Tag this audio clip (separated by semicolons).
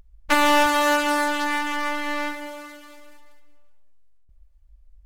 free; piano; concert; loop; string; layer